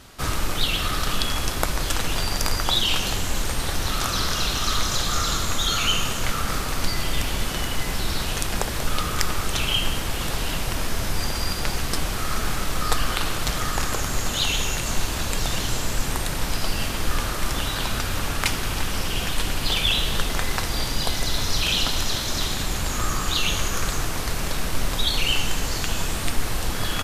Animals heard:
American Crow, Black-throated Green Warbler, Blackburnian Warbler, Hermit Thrush, Northern Parula, Ovenbird, Red-eyed Vireo